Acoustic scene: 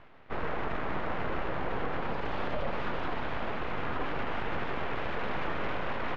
subway station